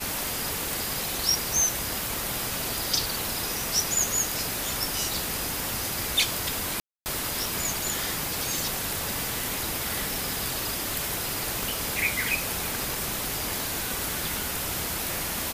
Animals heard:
African Gray Flycatcher